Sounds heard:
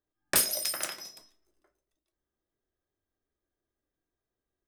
shatter, glass